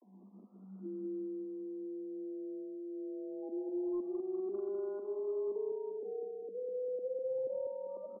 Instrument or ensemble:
electric guitar